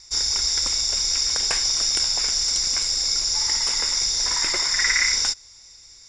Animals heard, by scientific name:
Boana albopunctata